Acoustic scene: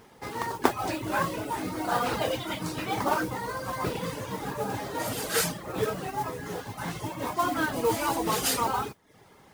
restaurant